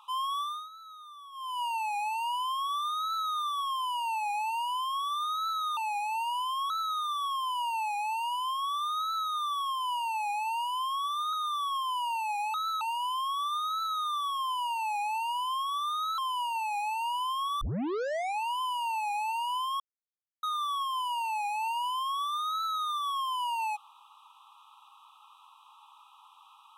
Synthesized high pitch siren.
This is a one of the results of my attempt to complete a school assignment.
We were supposed to create a siren sound with AudioGen synthesizer.
ambulance, police